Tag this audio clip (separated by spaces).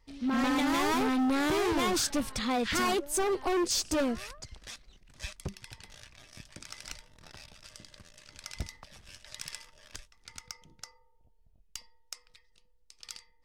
Essen Germany January2013 SonicSnaps